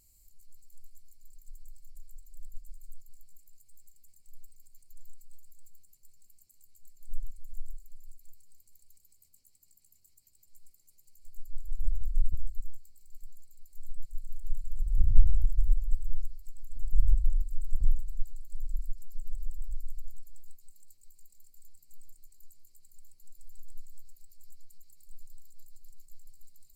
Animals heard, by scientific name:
Decticus albifrons